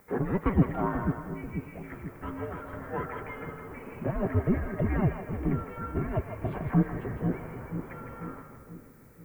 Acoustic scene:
car